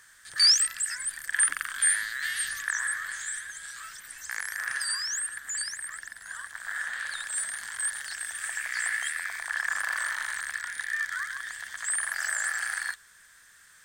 Atlantic Spotted Dolphins off the coast of La Gomera, Canary Islands
A large group of Atlantic Spotted Dolphins (Stenella frontalis) recorded during a whale-watching boat trip off the harbour of Valle Gran Rey on the island of La Gomera, Canary Islands, Spain, 2017-03-11. The first part was recorded with a ZOOM2 recorder from the boat, you can hear the dolpins breathing. Then the recording was switched to an underwater hydrophone so you can hear the sounds the animals make.